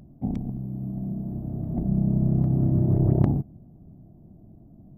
Guitar loop reverse 3
I made this using the looper on the POD. Just loud no effects except distortion and chorus.
loud, growl, guitar, reversed, looper, electric-guitar